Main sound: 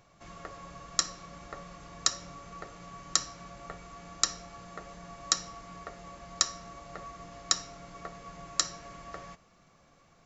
valve